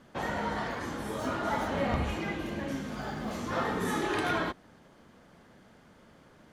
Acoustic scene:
crowded indoor